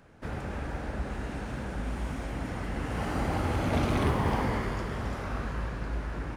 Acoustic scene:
street